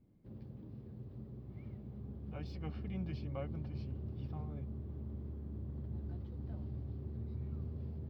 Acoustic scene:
car